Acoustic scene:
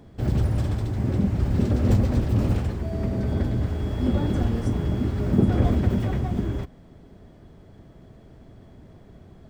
bus